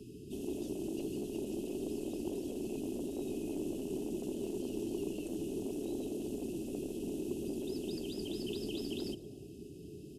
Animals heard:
Erckel's Francolin, Hawaii Amakihi